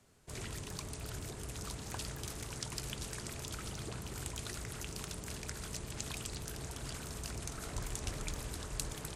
Sounds recorded while creating impulse responses with the DS-40. Water going down a drain in a parking garage in downtown West Palm Beach.